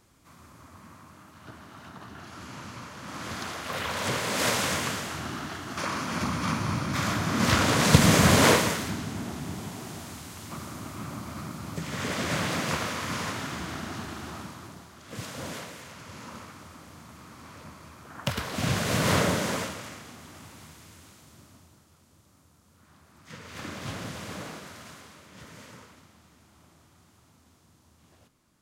Waves splashing on a sandy beach. This sample is unusual in that the swell was strong but there was no wind at all. As a result, moments of relative quietness - during which you can hear sand moving, foam bursting, and very distant waves - emphasize the crushing of waves. This pattern gives (at least to me) the sensation of a big space around. Recorded near Punta del Moral, Huelva (Andalucia, S Spain) using a pair of Primo EM172 capsules (without windscreens, one over my chest, the other on my back), Fel preamp, and PCM M10 recorder.
beach, field-recording, ocean, sea, seashore, splash, surf, water, waves